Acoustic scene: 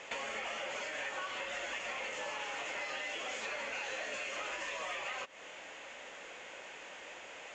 crowded indoor